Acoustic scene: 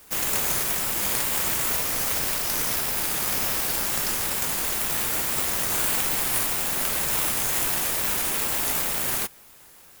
restaurant